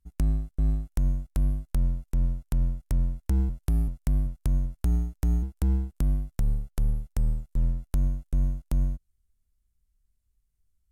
old school type bouncing bassline that could use an mc, sounds like it could get everyone up and moving! BOOM!SELECTAH!